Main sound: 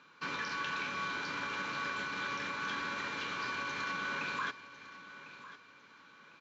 pump